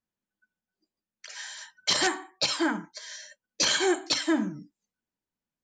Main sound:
cough